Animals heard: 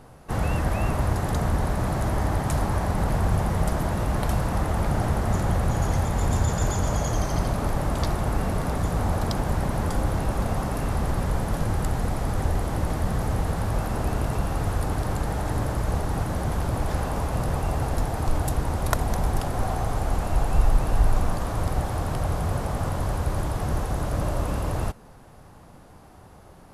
Downy Woodpecker, Tufted Titmouse